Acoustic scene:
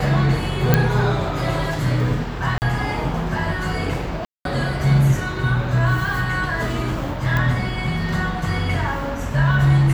cafe